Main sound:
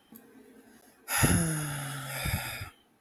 sigh